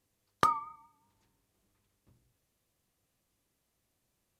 samples in this pack are "percussion"-hits i recorded in a free session, recorded with the built-in mic of the powerbook
bottle, noise, pong, metal, boing, water, ping